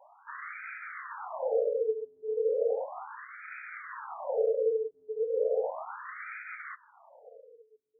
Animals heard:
Hermit Thrush